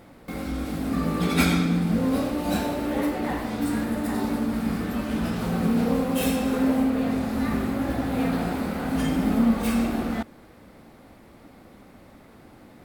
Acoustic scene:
cafe